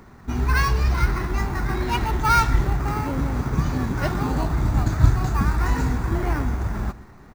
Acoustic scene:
park